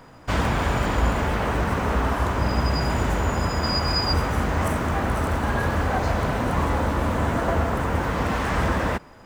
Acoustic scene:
street